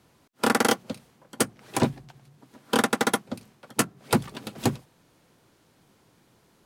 MITSUBISHI IMIEV electric car HANDBRAKE
electric car HANDBRAKE